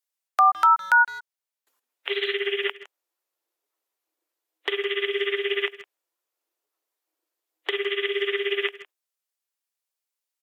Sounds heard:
telephone, alarm